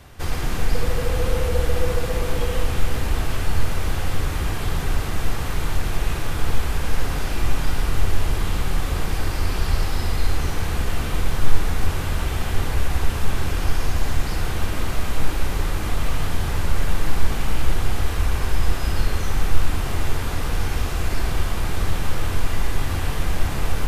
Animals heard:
Black-throated Green Warbler, Northern Parula, Pine Warbler